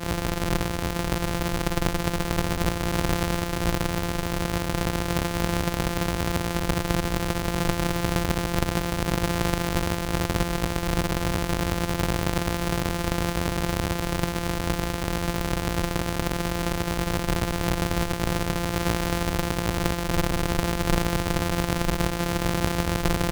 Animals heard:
Eastern Phoebe, Red-bellied Woodpecker, unidentified bird